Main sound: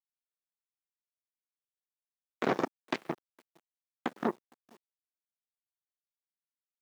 cough